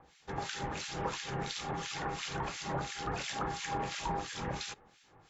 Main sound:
pump